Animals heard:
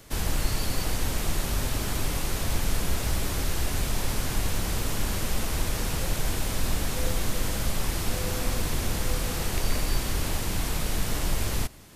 Black-throated Green Warbler, Mourning Dove